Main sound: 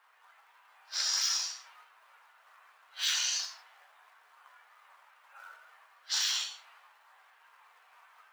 sneeze